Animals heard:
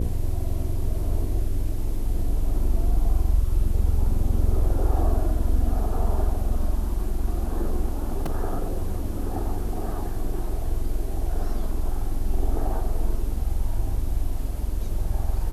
Hawaii Amakihi